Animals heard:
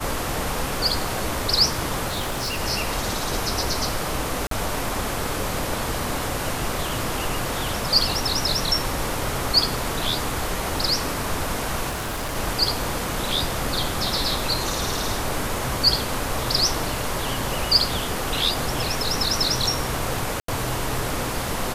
Dusky Flycatcher, Fox Sparrow, MacGillivray's Warbler, Western Tanager